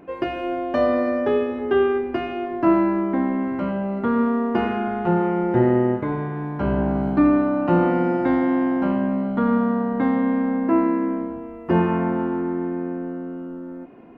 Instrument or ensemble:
solo piano